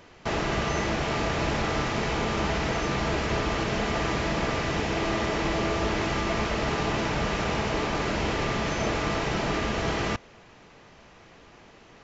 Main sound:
fan